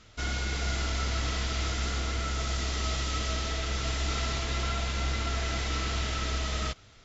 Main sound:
fan